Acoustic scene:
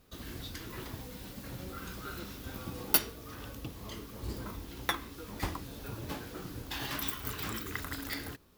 restaurant